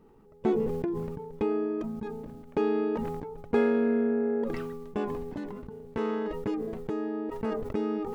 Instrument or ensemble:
acoustic guitar